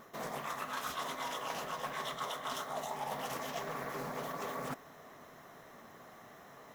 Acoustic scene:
restroom